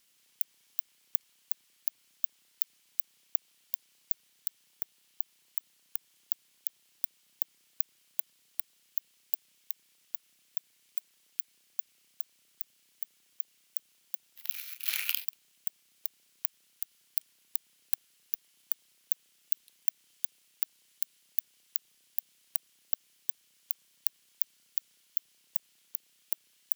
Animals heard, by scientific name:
Cyrtaspis scutata